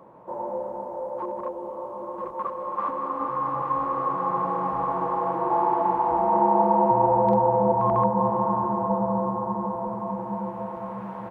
looming Abyss
recorded from one of my synths...
ambiance, ambience, ambient, atmo, atmos, atmosphere, atmospheric, background, background-sound, general-noise, phantom, soundscape, Synth, white-noise